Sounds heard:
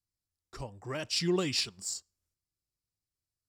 male speech and man speaking, speech, human voice